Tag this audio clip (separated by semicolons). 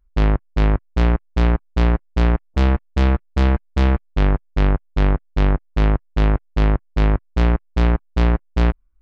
bass; bmp